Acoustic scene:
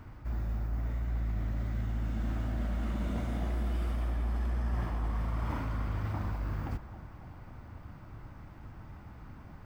residential area